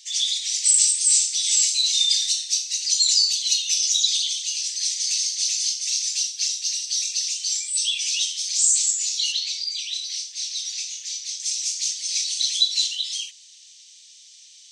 Birds In The Tree's
Bird sounds in the trees above